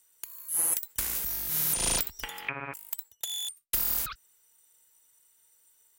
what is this
BuzzBeats 120bpm05 LoopCache AbstractPercussion
Abstract Percussion Loop made from field recorded found sounds
Percussion, Loop